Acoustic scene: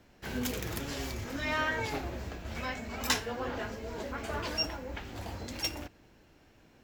crowded indoor